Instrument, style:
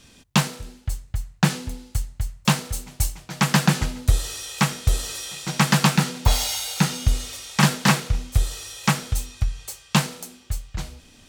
drum kit, rock